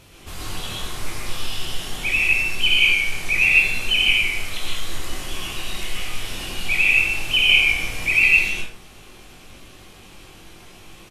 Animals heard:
American Robin, Black-throated Green Warbler, Red-eyed Vireo, Red-winged Blackbird